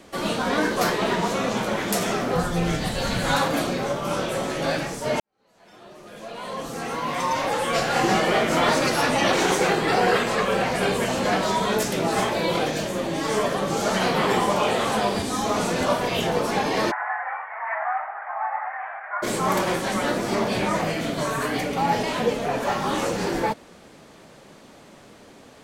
crowd int medium active bar club NYC
active, bar, city, club, crowd, int, medium, new, NYC, york